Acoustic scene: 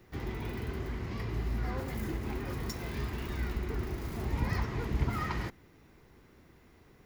residential area